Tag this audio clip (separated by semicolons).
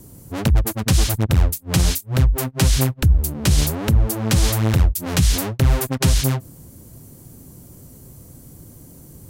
Dance; Electro; Loop; Minimal